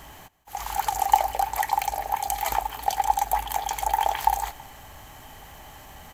a Keurig pouring a hot apple cider